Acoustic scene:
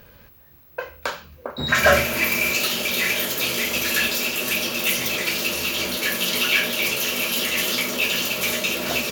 restroom